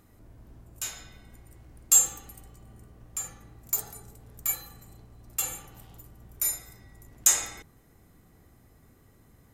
metal clanking
clanking, clank, metal, echo